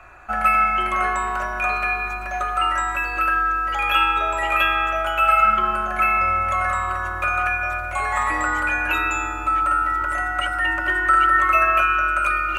A music box from Vienna
saga, lullaby, home, box, music, children